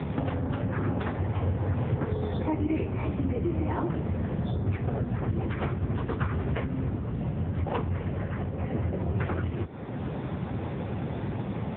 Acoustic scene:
bus